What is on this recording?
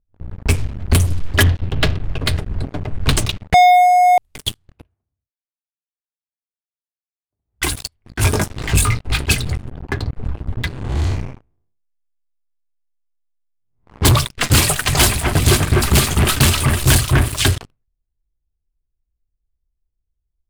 1 swimming pool
splash of water